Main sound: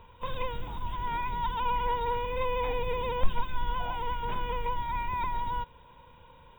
mosquito